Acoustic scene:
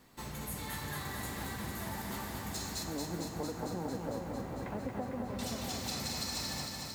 restaurant